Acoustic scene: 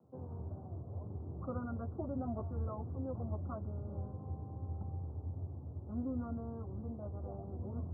car